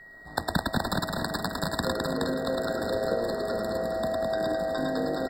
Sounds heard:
coffee machine, keyboard typing, phone ringing